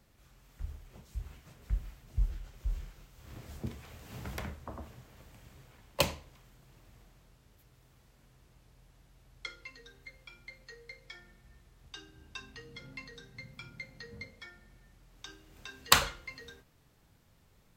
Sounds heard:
footsteps, light switch, phone ringing